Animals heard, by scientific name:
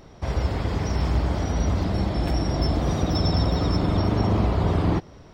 Xenogryllus marmoratus